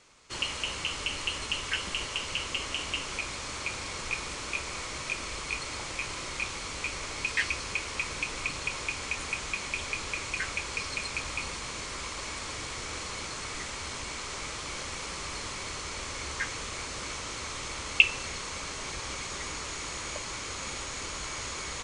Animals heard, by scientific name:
Sphaenorhynchus surdus